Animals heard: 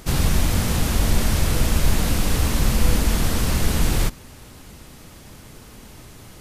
Dark-eyed Junco